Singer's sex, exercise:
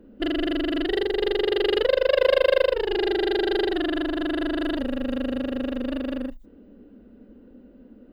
female, arpeggios